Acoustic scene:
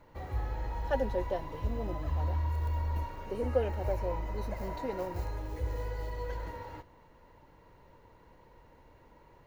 car